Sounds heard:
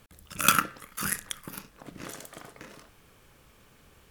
chewing and mastication